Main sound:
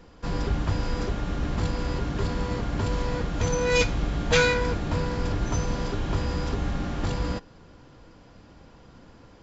slide rail